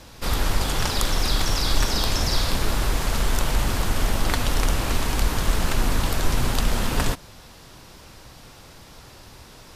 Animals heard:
Ovenbird